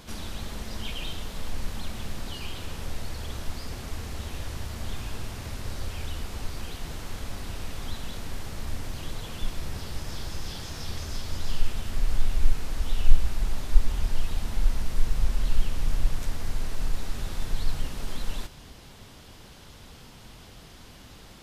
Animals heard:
Ovenbird, Red-eyed Vireo